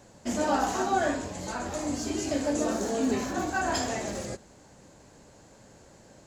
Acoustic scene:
crowded indoor